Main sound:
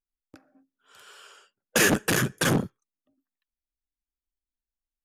cough